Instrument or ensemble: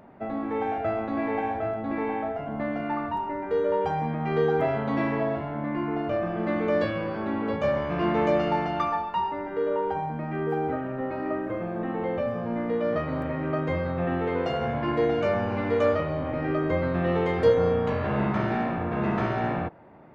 solo piano